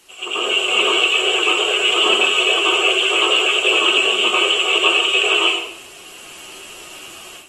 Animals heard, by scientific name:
Boana faber, Leptodactylus latrans, Sphaenorhynchus surdus